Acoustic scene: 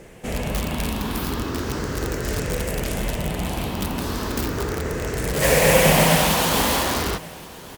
subway station